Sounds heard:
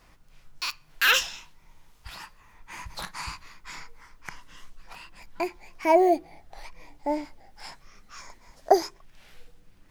speech, human voice